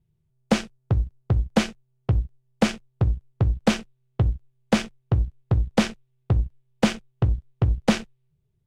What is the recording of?
114-hippedihop-beat
hip hop drumloop 114bpm